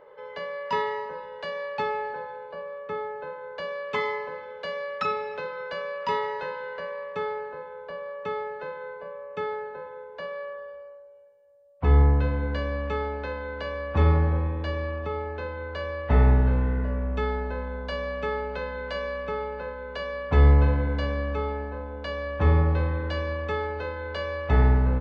Simple various piano music
A bit of sad various piano music, can be used for all kind of projects.
Created by using a synthesizer and recorded with a Zoom H5. Edited with audacity.